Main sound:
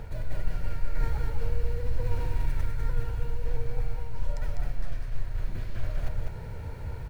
mosquito